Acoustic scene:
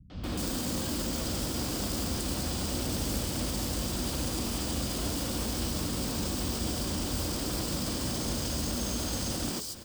residential area